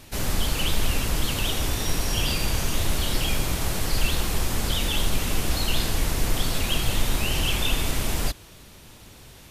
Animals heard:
Black-throated Green Warbler, Great Crested Flycatcher, Red-eyed Vireo